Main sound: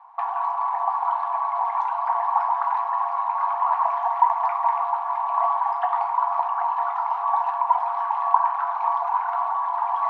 pump